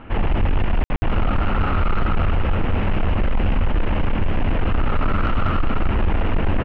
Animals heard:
Hairy Woodpecker